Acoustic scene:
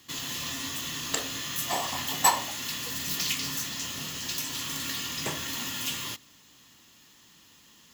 restroom